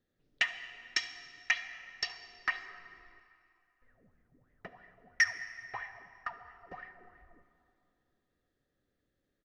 Treard Justine 2014-2015 SON-ENREGISTRER-3
Tracks> Add new> stereo tracks
Paste the third sound interesting
Insert a blank space 0.2 second between the two sounds.
Select the first sound
Effect> wahwah> LFO Frequency 1.5, dep LFO Phase 0 , Depth 70% , Amplify 10, and
30 shift wah.
Select the second sound
Effect> wahwah> LFO Frequency 1.5, dep LFO Phase 0 , Depth 60% , Amplify 10, and
0 shift wah.
spring, metal, echo